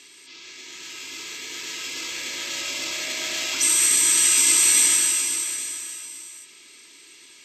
spacey sounding build up from my yamaha